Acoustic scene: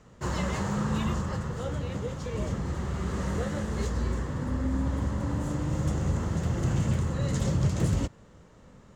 bus